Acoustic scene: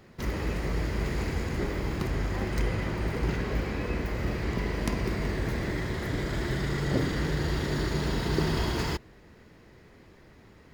street